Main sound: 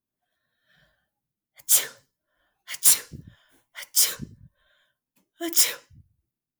sneeze